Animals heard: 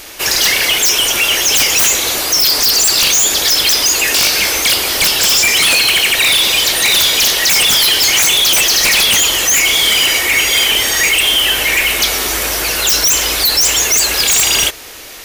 Amethyst Sunbird, Gray-backed Camaroptera, White-browed Robin-Chat